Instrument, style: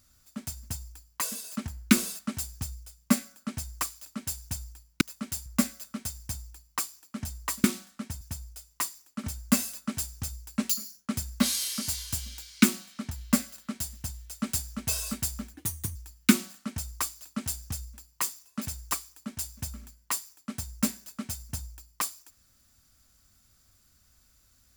drum kit, middleeastern